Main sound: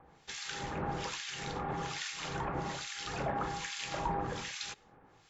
pump